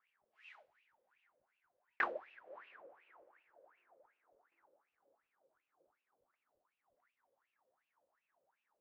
A single fireworks rocket. Recorded with a Zoom H1.
fire-works, rockets, explosion, boom, new, bomb, firecrackers, bang, new-years-eve, fireworks, year, rocket